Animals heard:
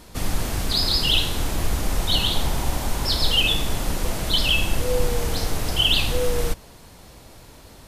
Mourning Dove, Red-eyed Vireo